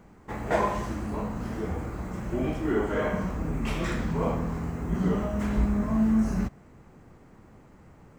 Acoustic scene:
restaurant